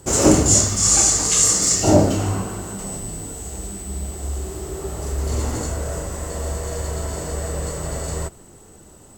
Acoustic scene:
elevator